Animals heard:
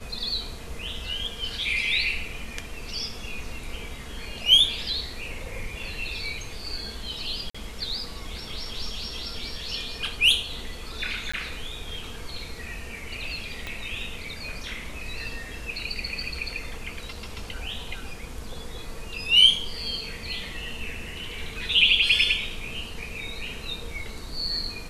Apapane, Hawaii Akepa, Hawaii Amakihi, Omao, Red-billed Leiothrix